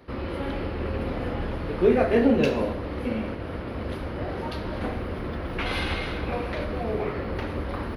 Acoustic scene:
subway station